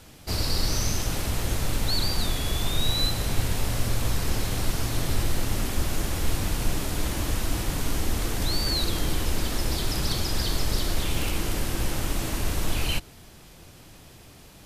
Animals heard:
Black-throated Blue Warbler, Eastern Wood pewee, Ovenbird, Red-eyed Vireo